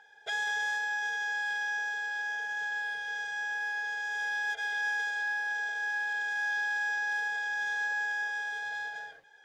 The erhu is an chinese string instrument with two strings,which is played
a lot in China. The samples are recordings from a free VST-instrument.
Bowed, Chinese, Erhu, Violin